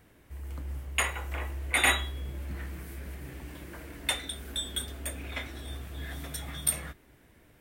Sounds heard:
cutlery dishes